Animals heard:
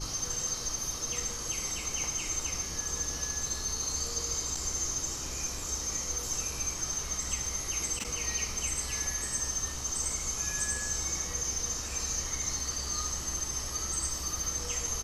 Cinereous Tinamou, Gray-fronted Dove, Hauxwell's Thrush, White-winged Becard